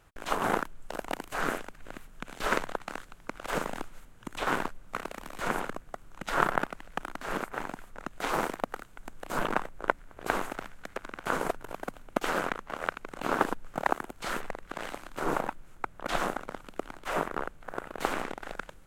Askeleet lumessa, tie, kävely / A man walking slowly on a snow covered road, snow crunching beneath the feet in the cold
Mies kävelee hitaasti lumisella tiellä, lumi narskuu.
Paikka/Place: Suomi / Finland / Vihti, Jokikunta
Aika/Date: 14.02.1991